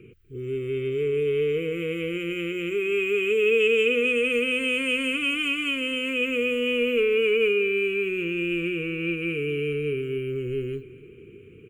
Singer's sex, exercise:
male, scales